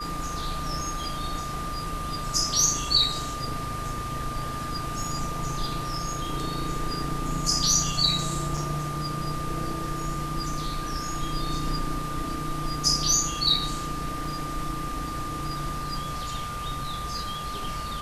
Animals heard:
Orange-billed Nightingale-Thrush